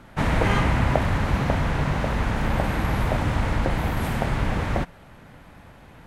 0268 Yeoksam on sunday
Traffic and people walking.
20120527